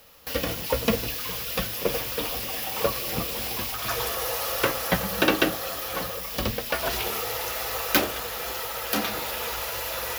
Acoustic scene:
kitchen